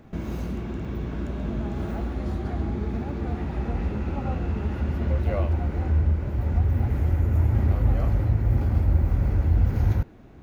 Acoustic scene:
subway